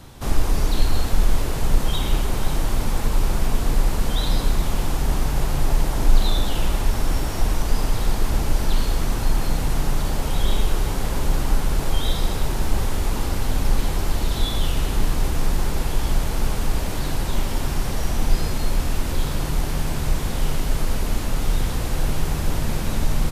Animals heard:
Black-throated Green Warbler, Blue-headed Vireo